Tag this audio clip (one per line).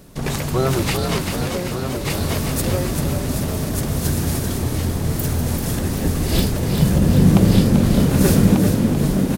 Mexico
traffic
urban
Spanish
car
cell-phone
ambience
street
cars
field-recording